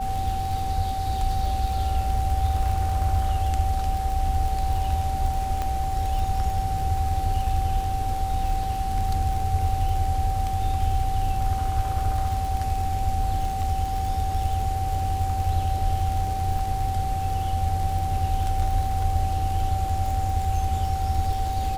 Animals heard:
Black-and-white Warbler, Downy Woodpecker, Ovenbird, Red-eyed Vireo